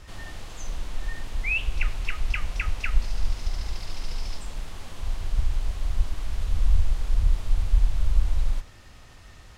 10 Nightinggale Smormosen
Song from distant nightinggales recorded on 17. May 2011 on Zoom H4 using the built-in microphones and a sweater for wind screen. Recorded on a rather windy night, occational wind noise from rustling leaves. Location - Smormosen, a public area with lakes and swamp north of Copenhagen, Denmark.
noise, wind